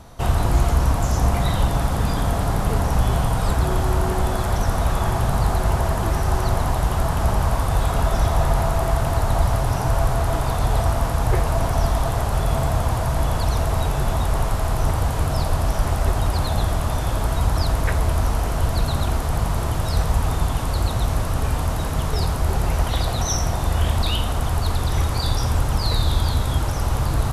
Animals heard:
American Goldfinch, American Robin, Blue Jay, Eastern Kingbird, Gray Catbird, Red-winged Blackbird